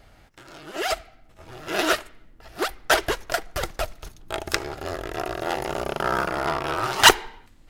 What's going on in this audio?
Forbes Project 1 1#15
took a pen and swiped it against the foil blade.